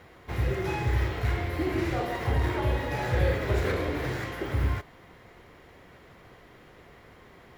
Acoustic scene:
crowded indoor